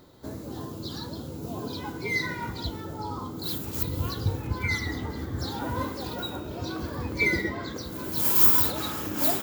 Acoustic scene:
residential area